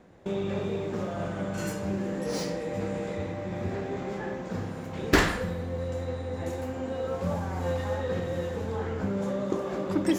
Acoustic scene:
restaurant